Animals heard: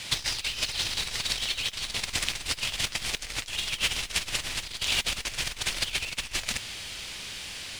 Blackburnian Warbler, Ovenbird, Red-eyed Vireo